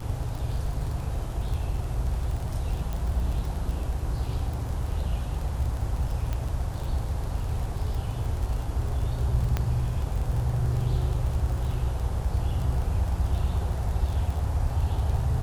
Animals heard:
Red-eyed Vireo